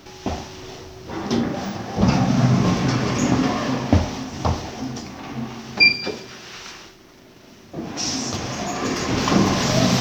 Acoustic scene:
elevator